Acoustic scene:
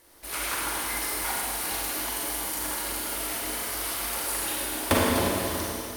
kitchen